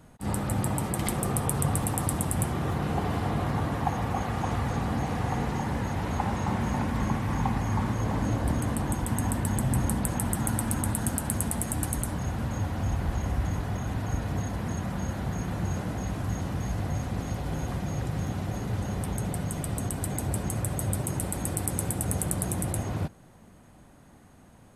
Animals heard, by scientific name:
Microcentrum rhombifolium